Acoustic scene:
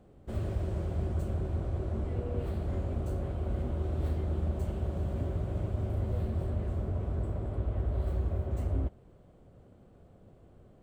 bus